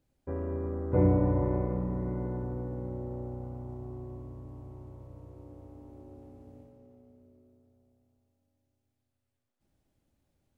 A sad phrase in the style of Schubert, Liszt or contemporaries.
sorrowful, sad, woeful